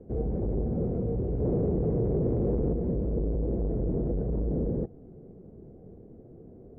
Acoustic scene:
subway